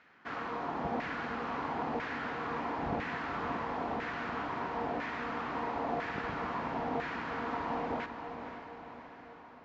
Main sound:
fan